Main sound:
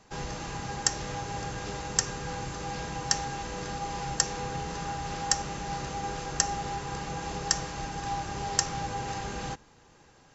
valve